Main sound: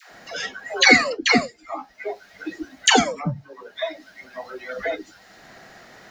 cough